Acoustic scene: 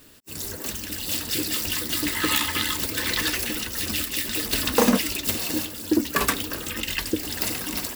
kitchen